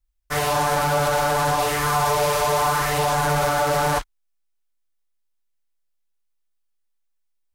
multisampled Reese made with Massive+Cyanphase Vdist+various other stuff